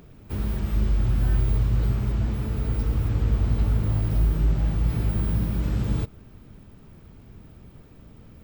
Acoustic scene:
bus